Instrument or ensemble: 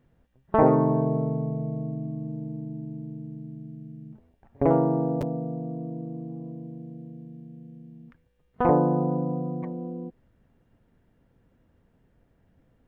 electric guitar